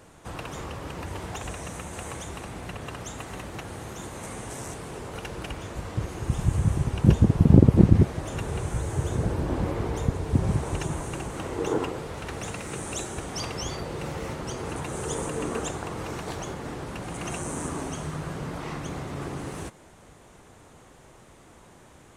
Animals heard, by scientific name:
Yoyetta cumberlandi